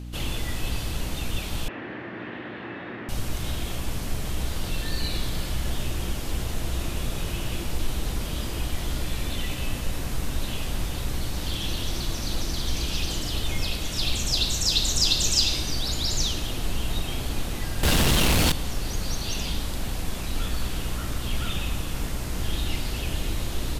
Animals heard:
American Crow, Chestnut-sided Warbler, Eastern Wood pewee, Ovenbird, Red-eyed Vireo, Wood Thrush